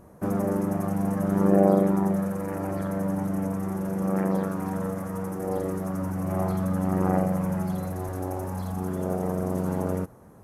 20060620.plane.flies.over.forest.summer00
a plane passes and fades out leaving only the sound of cicadas / un avion pasa y se extingue dejando solo el sonido de las chicharras